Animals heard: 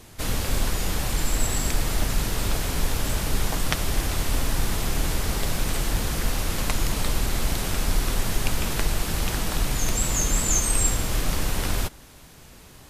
Black-and-white Warbler, Golden-crowned Kinglet